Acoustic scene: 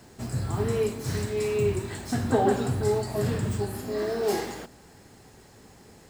cafe